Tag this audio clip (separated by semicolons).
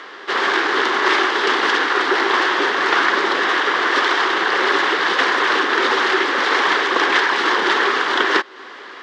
constant; park; splash; water; Water-fountain